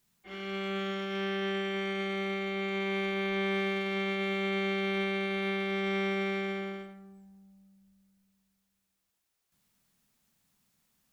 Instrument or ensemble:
viola